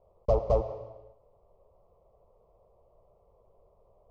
hope u like it did it on keyboard :D on ableton